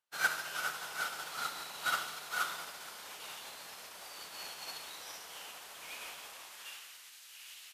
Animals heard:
American Crow, American Robin, Black-throated Green Warbler, Red-eyed Vireo, Winter Wren